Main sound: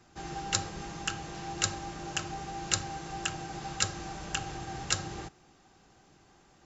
valve